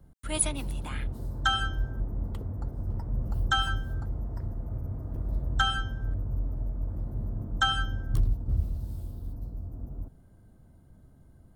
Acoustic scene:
car